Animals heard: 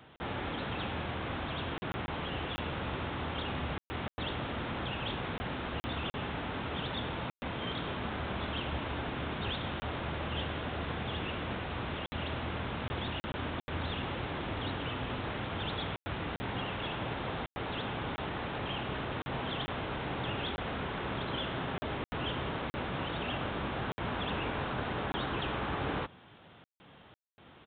Dark-eyed Junco, Red-eyed Vireo